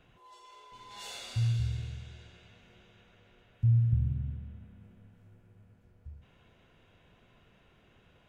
drum effect
Whole Drumset recorded in stereo with 2 Neumann KM184.
The Drummer makes strange noises with his set...
chimes, drums, effect, noise, toms